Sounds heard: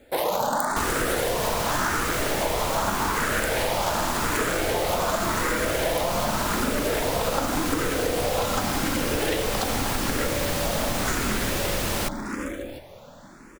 skateboard, vehicle